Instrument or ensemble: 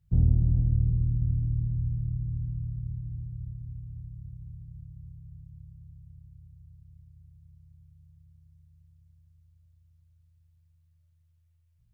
bass drum